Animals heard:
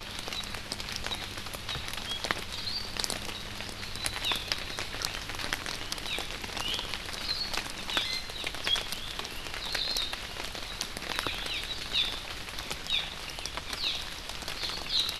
Hawaii Akepa, Hawaii Amakihi, Iiwi